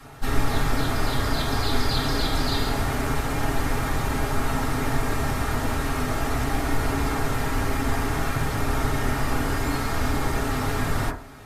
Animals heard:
Black-throated Green Warbler, Dark-eyed Junco, Ovenbird